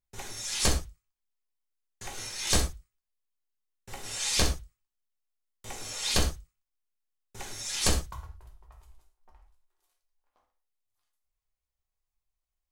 Guillotine patch(12Lrs,mltprcssng)
Sound design of the guillotine. Enjoy it. If it does not bother you, share links to your work where this sound was used.